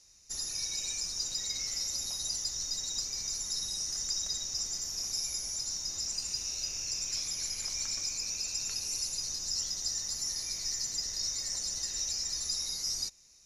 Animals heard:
Black-faced Antthrush, Buff-breasted Wren, Goeldi's Antbird, Hauxwell's Thrush, Paradise Tanager, Rufous-fronted Antthrush, Striped Woodcreeper